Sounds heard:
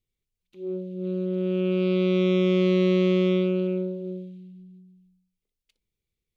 wind instrument and woodwind instrument, musical instrument, music